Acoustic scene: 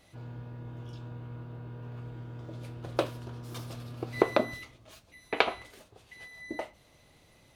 kitchen